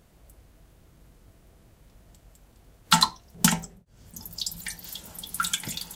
Pooping and Pissing
Going to the toilet.
and in the included documentation (e.g. video text description with clickable links, website of video games, etc.).
annoying, disgusting, eww, excrement, excrementing, filth, filthy, piss, poop, pooping, shit, shits, shitting, stink, stinking, toilet, urine